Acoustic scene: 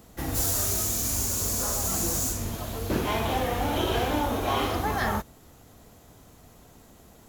subway station